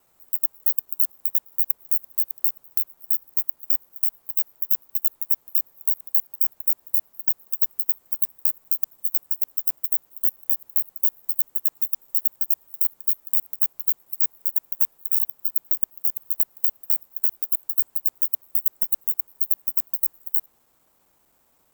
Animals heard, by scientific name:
Zeuneriana abbreviata